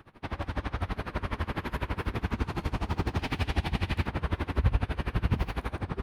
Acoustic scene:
street